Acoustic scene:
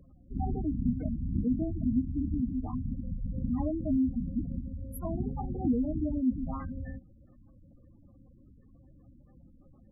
bus